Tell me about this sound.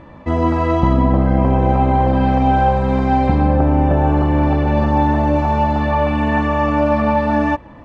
pad mixdown2
Created simple pad mix with my music production software.
pad, pad-mix, ambient, pad-electronic, smooth, soundscape, synth